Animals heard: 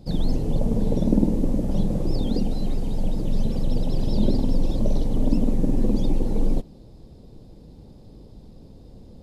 Hawaii Amakihi, Warbling White-eye